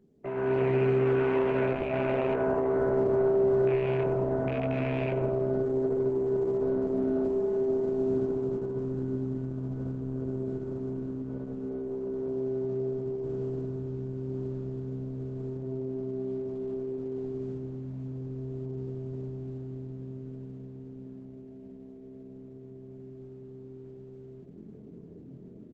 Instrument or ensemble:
grand piano